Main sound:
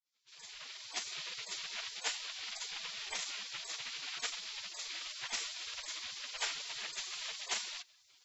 valve